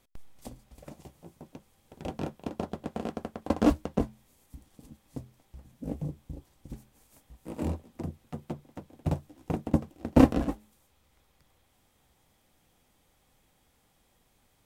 romper esplotar arrancar
arrancar, esplotar